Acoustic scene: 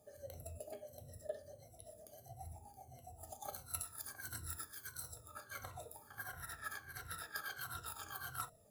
restroom